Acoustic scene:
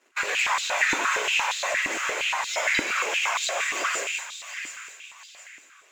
crowded indoor